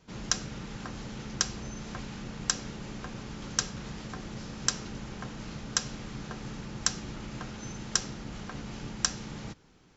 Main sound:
valve